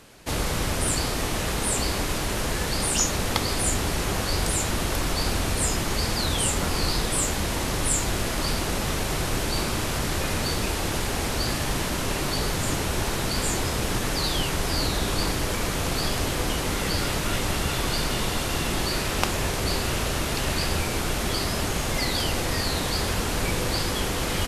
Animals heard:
Rufous-collared Sparrow